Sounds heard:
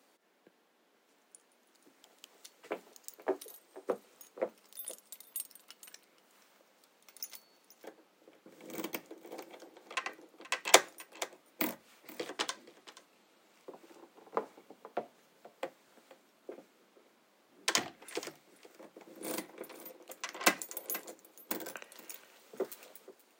door open close, footsteps, keychain